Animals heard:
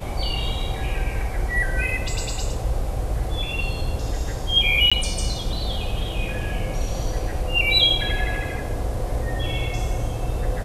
Veery, Wood Thrush